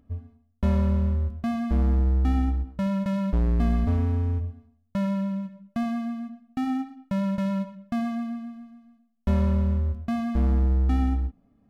Falling - 8 bit music loop
A short 8 bit music loop.
loop, music, 8bit, video-game, chiptune